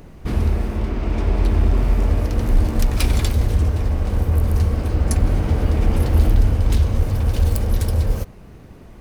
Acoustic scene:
car